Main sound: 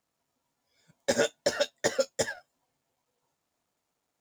cough